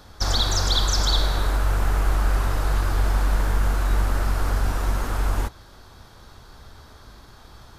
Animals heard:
Ovenbird